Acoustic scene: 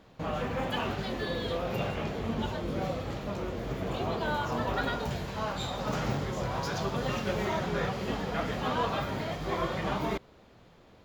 crowded indoor